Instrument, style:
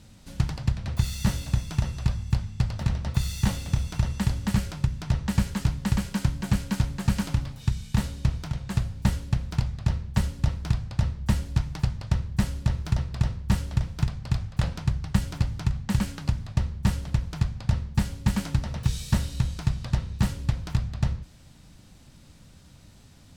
drum kit, jazz